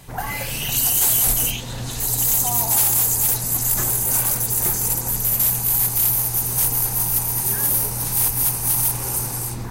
Coho - Milk Steamer
This is a recording of the milk steamer/frother at the Coho at Stanford. I recorded this with a Roland Edirol.
aip09, cafe, coffee, froth, frother, latte, liquid, milk-steamer